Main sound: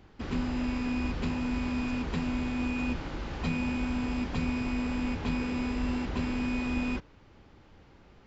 slide rail